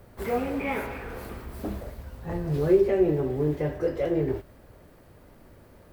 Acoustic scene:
elevator